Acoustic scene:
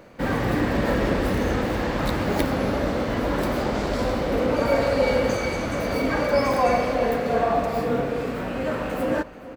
subway station